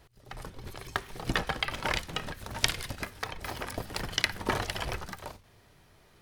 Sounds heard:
rattle